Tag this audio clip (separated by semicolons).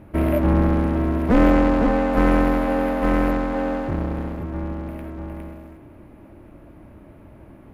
arturia; casio; drone; dronesound; microbrute; noise; roland; sk-1; sp-202; sp-404; synthesizer